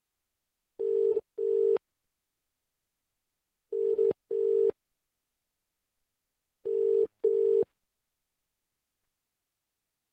A British call tone recorded directly from phone.